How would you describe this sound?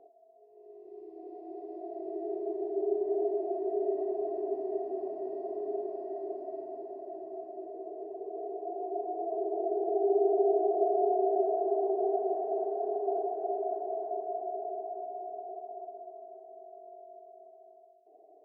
LAYERS 004 - 2 Phase Space Explorer is an extensive multisample package containing 73 samples covering C0 till C6. The key name is included in the sample name. The sound of 2 Phase Space Explorer is all in the name: an intergalactic space soundscape. It was created using Kontakt 3 within Cubase and a lot of convolution.